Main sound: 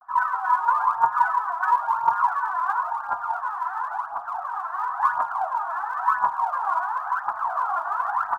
wind